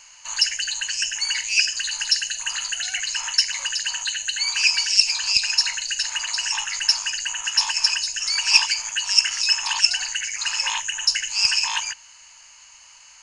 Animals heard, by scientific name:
Dendropsophus minutus, Dendropsophus nanus, Leptodactylus podicipinus, Scinax fuscovarius